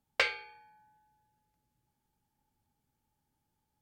The sound of a metal folding chair's back being flicked with a finger.